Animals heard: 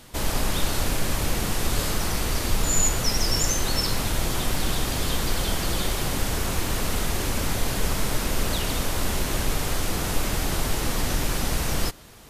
Blue-headed Vireo, Brown Creeper, Canada Warbler, Ovenbird